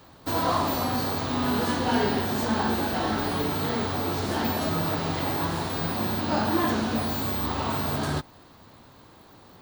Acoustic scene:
cafe